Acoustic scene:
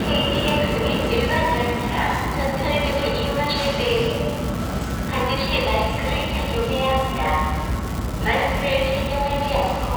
subway station